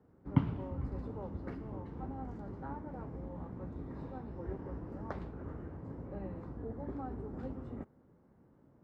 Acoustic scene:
residential area